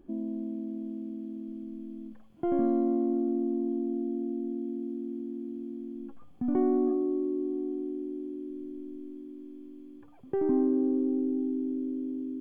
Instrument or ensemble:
electric guitar